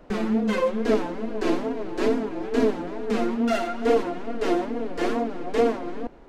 080bpm OrchSynthLoop
Synth, Loop, Orchestra, 080bpm